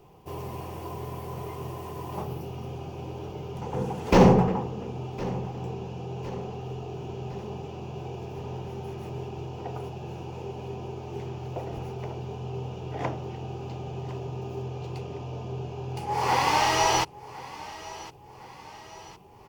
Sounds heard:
door open close, running water